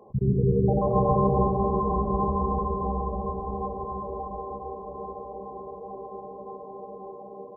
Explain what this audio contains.
KFA17 100BPM
A collection of pads and atmospheres created with an H4N Zoom Recorder and Ableton Live
calm, euphoric